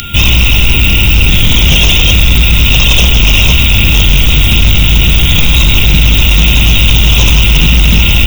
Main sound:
mosquito